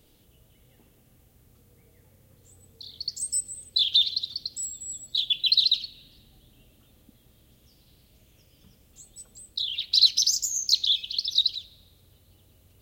Punarinta, laulu / Robin, redbreast, clear song, singing late in the evening, some faint sounds in the bg (Erithacus rubecula)
Punarinnan kirkasta laulua myöhään illalla. Vaimeita ääniä taustalla. (Erithacus rubecula)
Paikka/Place: Suomi / Finland / Kitee, Kesälahti
Aika/Date: 15.05.2002
Resbreast, Linnut, Birds, Robin, Tehosteet, Suomi, Yle, Luonto, Soundfx, Nature, Punarinta, Linnunlaulu, Finland, Lintu, Finnish-Broadcasting-Company, Yleisradio, Bird, Field-recording, Birdsong